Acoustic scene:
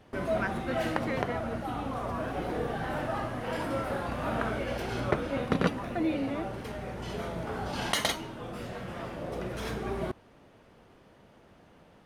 restaurant